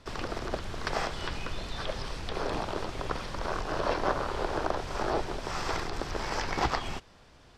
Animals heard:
Hermit Thrush